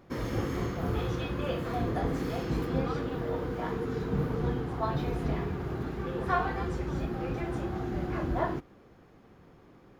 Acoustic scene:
subway